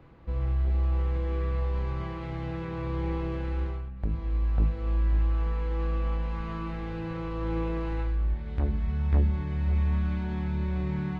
Autumn leaf
A cinematic string loop. Made in Adobe Audition and garage band. Inluding synth: machine language, bass and violins. Recording date 5th January 2014.
bass, Cinema, Loop, melody, music, Orchestra, Strings, synth, violins